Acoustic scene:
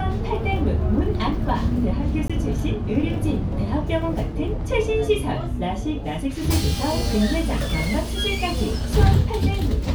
bus